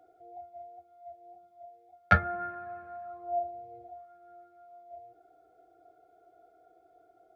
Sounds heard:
guitar, plucked string instrument, musical instrument, music